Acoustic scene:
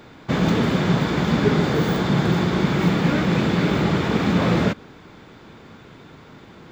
subway station